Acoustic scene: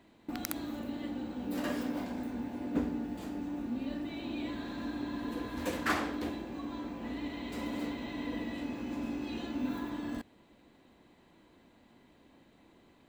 cafe